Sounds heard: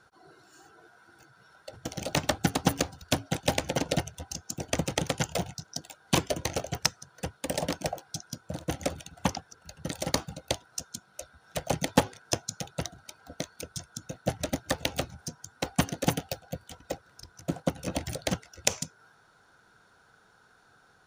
keyboard typing